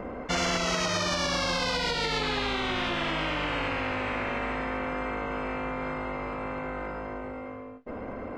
Broken Transmission Pads: C2 note, random gabbled modulated sounds using Absynth 5. Sampled into Ableton with a bit of effects, compression using PSP Compressor2 and PSP Warmer. Vocals sounds to try to make it sound like a garbled transmission or something alien. Crazy sounds is what I do.
loop, granular, samples, evolving, texture, vocal, atmosphere, artificial, space, cinematic, synth, pads, glitch, industrial, ambient, drone, horror, soundscape, pack, experimental, electronic, dark